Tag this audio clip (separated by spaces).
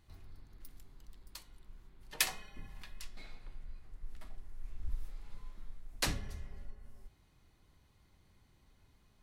close foley opening open Door ambient metal ambience closing